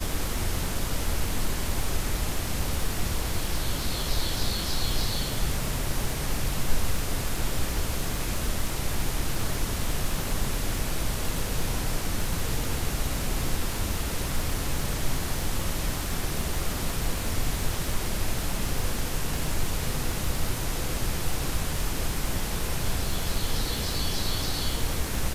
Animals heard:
Ovenbird